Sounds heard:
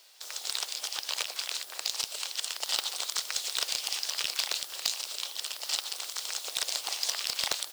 crumpling and crinkling